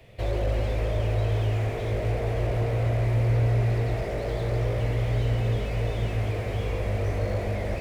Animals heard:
Common Yellowthroat, Gray Catbird, Veery, Yellow Warbler